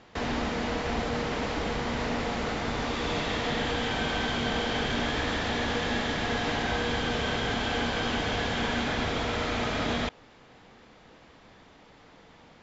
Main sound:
fan